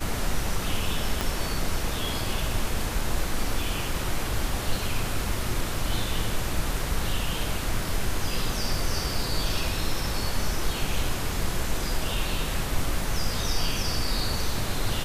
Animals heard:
Black-throated Green Warbler, Louisiana Waterthrush, Red-eyed Vireo